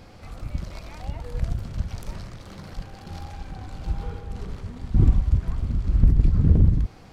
Woods Hole Ferry Dock, Sept 5 2010
Workers at the ferry dock, Woods Hole Steamship Authority, Massachusetts. Recorded using a Zoom H2.
dock, exhaust-pipe, Ferry, field-recording, ramp, steamship, winch, Woods-Hole